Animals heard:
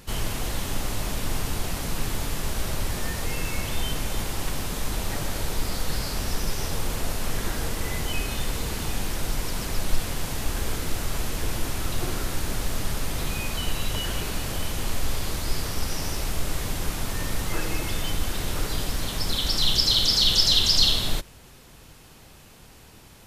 Hermit Thrush, Northern Parula, Ovenbird, Yellow Warbler